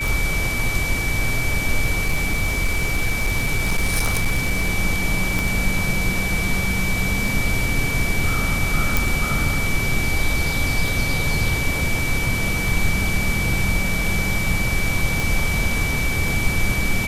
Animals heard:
American Crow, Ovenbird